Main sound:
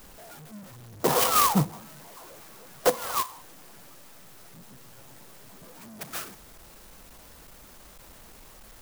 cough